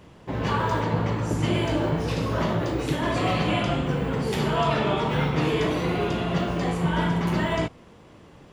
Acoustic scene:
cafe